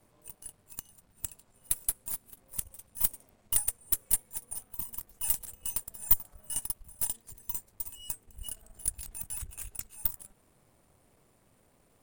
keys rhythm
A student playing around with keys rhytmically at UPF Communication Campus in Barcelona.